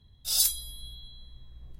Sword slide
sword, slide, metal